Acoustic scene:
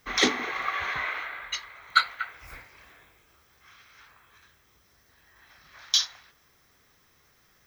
elevator